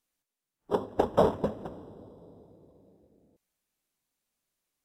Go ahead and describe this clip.
Releasing a Minolta reflex-camera. Recording pitched down to approximately 20 percent of original speed, giving the impression of a big machine whose mechanical parts move in a rhythmic way while producing something in an ample industrial hall. Vivanco EM216, Marantz PMD671.